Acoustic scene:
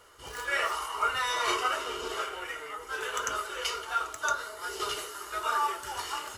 crowded indoor